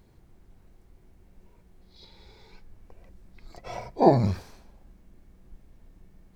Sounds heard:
dog, domestic animals and pets, animal